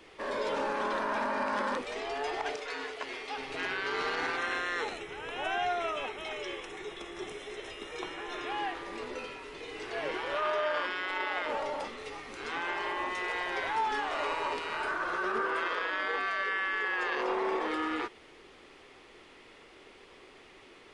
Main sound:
cow moo